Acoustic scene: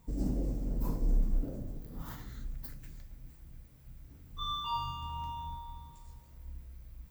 elevator